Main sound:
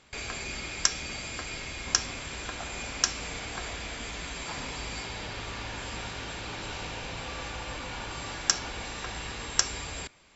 valve